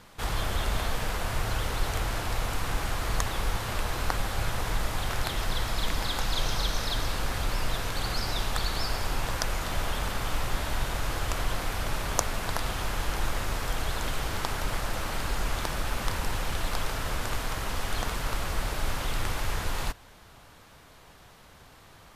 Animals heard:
Black-capped Chickadee, Common Yellowthroat, Ovenbird